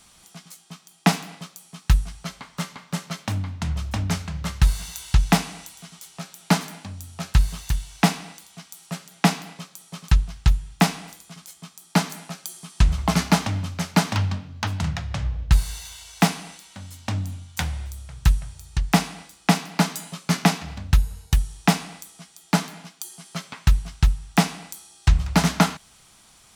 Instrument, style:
drum kit, rock